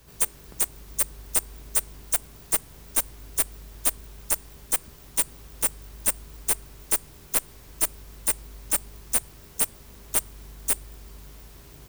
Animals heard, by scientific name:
Eupholidoptera smyrnensis